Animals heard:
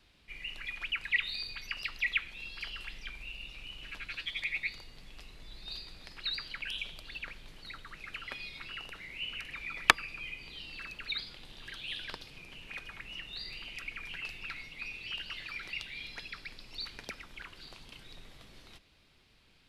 Hawaii Amakihi, Iiwi, Omao, Red-billed Leiothrix